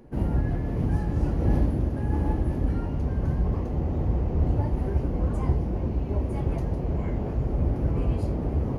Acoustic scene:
subway